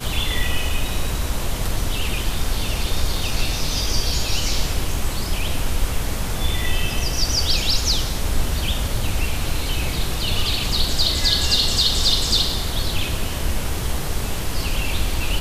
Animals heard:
American Robin, Chestnut-sided Warbler, Eastern Wood pewee, Ovenbird, Red-eyed Vireo, Wood Thrush